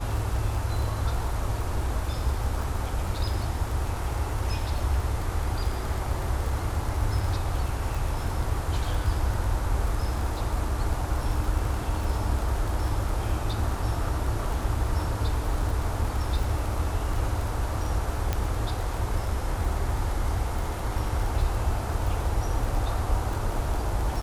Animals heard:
Hairy Woodpecker, Red-winged Blackbird